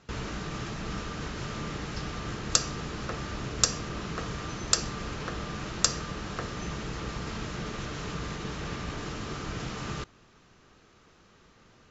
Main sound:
valve